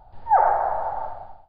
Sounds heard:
animal